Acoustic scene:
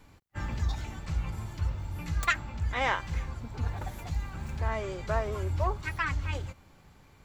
car